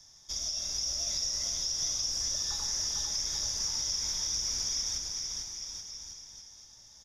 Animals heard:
Gray Antbird, Hauxwell's Thrush, Plumbeous Pigeon, Russet-backed Oropendola